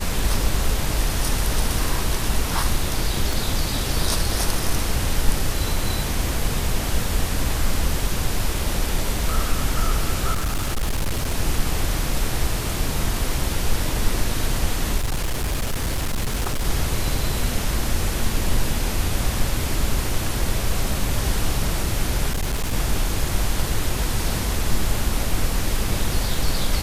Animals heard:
American Crow, Black-throated Green Warbler, Ovenbird